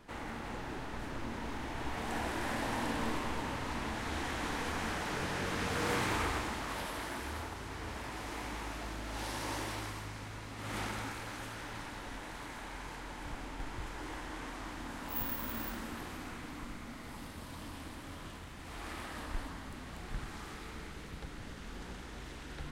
ambiance traffic people on the street 001
street sounds: traffic/cars people walking by and talkinng
ambiance, ambience, ambient, atmo, atmos, atmosphere, atmospheric, background, background-sound, cars, city, field-recording, general-noise, noise, people, soundscape, steps, street, talking, traffic, voice, walking